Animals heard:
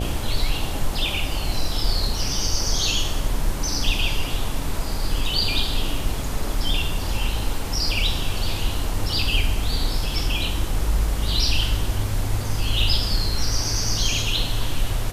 Black-throated Blue Warbler, Red-eyed Vireo